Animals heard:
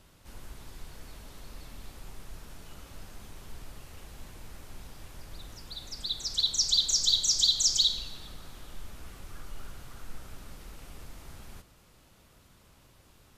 American Crow, Common Yellowthroat, Ovenbird